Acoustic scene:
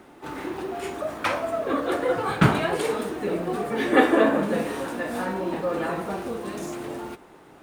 crowded indoor